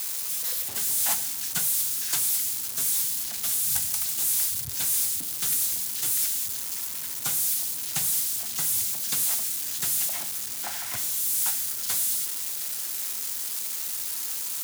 20110710 floor.brushing
floor brush in action. PCM M10 with internal mics